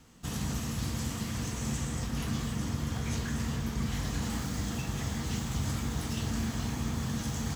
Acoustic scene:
restroom